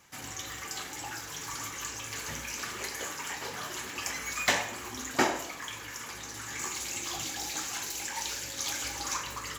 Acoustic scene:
restroom